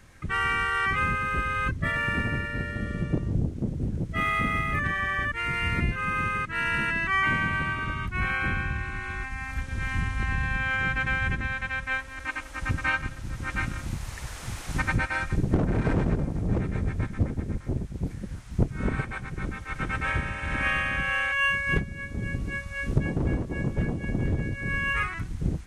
melodica moment 3
instrument, melodica, melody